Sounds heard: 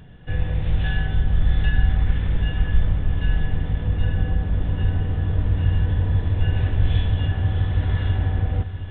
bell, train, rail transport, vehicle